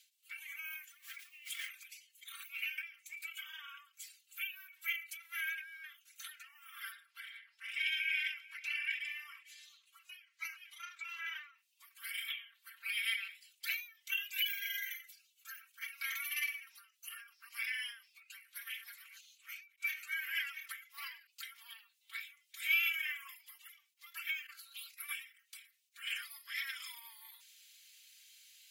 goblin cheer
Onlooking Goblins cheering in a fight. Recorded on Zoom H2, only effect: raised voice by three semi-tones.